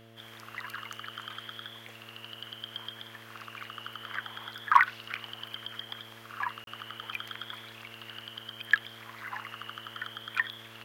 Gentle waves, frogs (Spring Peepers), and a dog - recorded on Friday, March 19, 2010 around 9 PM in the Black Forest, Texas area of Lake Sam Rayburn. Winds were maybe 1-4 mph. Temps about 55 degrees. Recorded on a Marantz PMD661 recorder with Super Mod from Oade Brothers (used manual recording level at maximum level (goes from 1 to 10, so turned up all the way to 10); also, used a Sony ECM MS-957 stereo mic, Rode mic cable with stereo XLR connections, mic stand, and comfortable camping chair. Had to shelve down boat noises (0-600 Hz range) around 45-60 dB's with about a 6.0 Q (width). Dramatic shelving was used because fishing tournament was going on plus Spring Break - lots of boats! Slight compression on frogs singing because they were beginning to mask the extremely quiet waves at times. -6dB tilt from 600 Hz upwards. Only 2.8 dB of limiting on one peak when brought volume up - very little increase used in order to preserve dynamics.